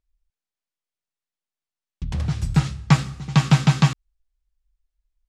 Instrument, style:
drum kit, funk